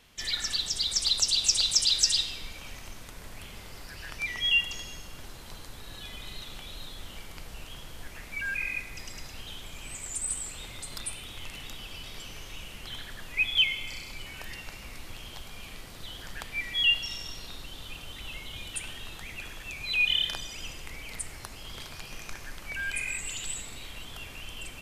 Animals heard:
Bay-breasted Warbler, Black-throated Blue Warbler, Eastern Chipmunk, Ovenbird, Rose-breasted Grosbeak, Veery, Wood Thrush